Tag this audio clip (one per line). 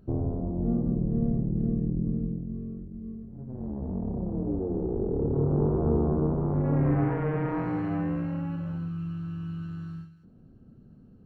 ambient
nausea
drone
sfx
sci-fi
sound-effect
sweeps
wet
disorienting